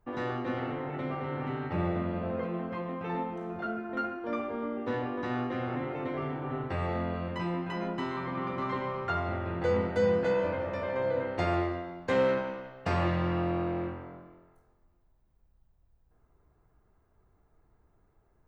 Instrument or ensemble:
solo piano